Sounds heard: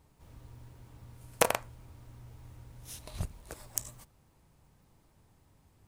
fart